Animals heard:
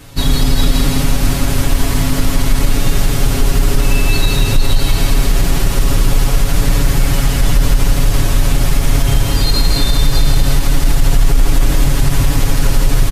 Hermit Thrush